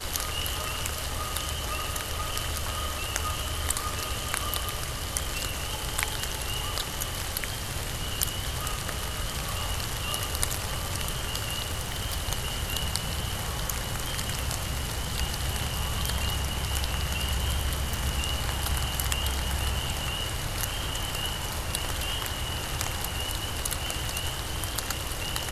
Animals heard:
Canada Goose